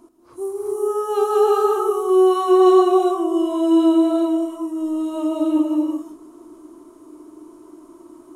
Haunting Descending Scale
Woman singing 4 descending chromatic notes - HAUNTING
Posting a link of where you have used it would be appreciated, too and will get you some social media shares.